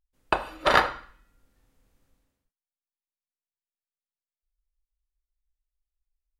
laying down a plate on a wooden table